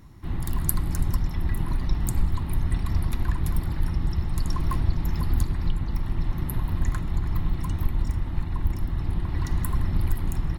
Water-Fan
Field recording of cat water fountain and a fan.
water, fan, field-recording, dripping